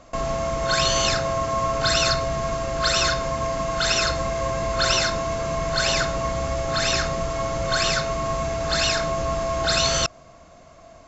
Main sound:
slide rail